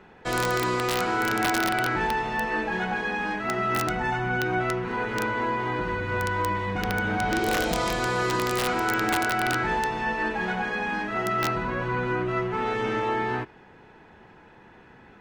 Orchestral adventure theme featuring full orchestra instrumentation.
Hifi, suitable for professional projects.
action, adventure, adventurous, cello, cinematic, danger, dramatic, drums, epic, film, flute, happy, horns, intro, joy, melodic, melody, movie, music, orchestra, orchestral, quality, song, soundtrack, strings, suspense, theme, viola, violin